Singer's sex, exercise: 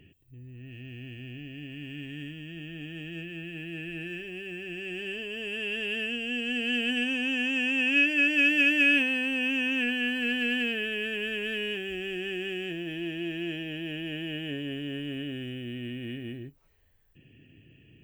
male, scales